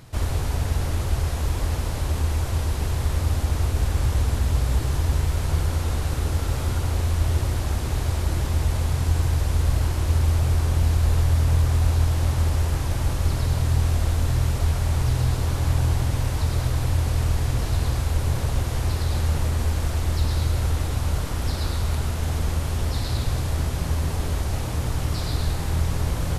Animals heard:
American Goldfinch